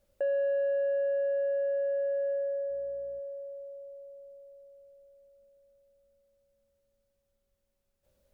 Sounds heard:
mallet percussion, percussion, musical instrument, music